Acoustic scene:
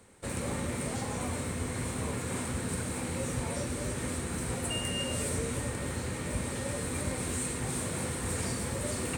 subway station